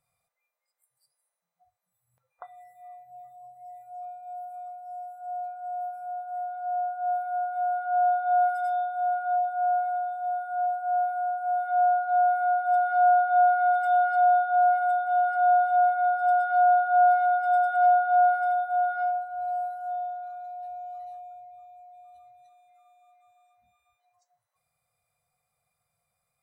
Nepal Singing Bowl
A small singing bowl from Nepal. Struck 3 times and let ring. Then sung twice with a leather wrapped beater. Pitch is somewhere between F and F# with plenty of overtones.